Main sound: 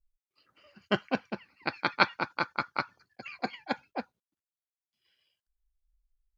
laughter